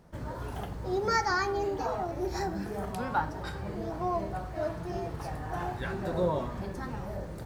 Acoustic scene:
restaurant